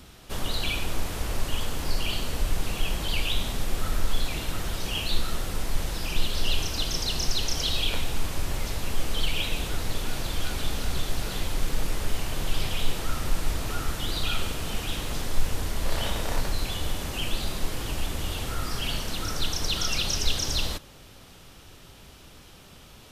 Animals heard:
American Crow, Ovenbird, Red-eyed Vireo